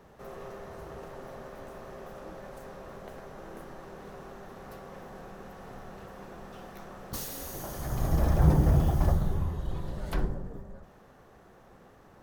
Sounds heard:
subway and metro and underground, rail transport, vehicle